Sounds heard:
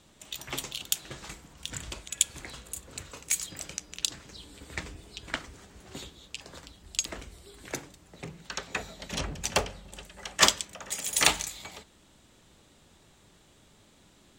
door open close, footsteps, keychain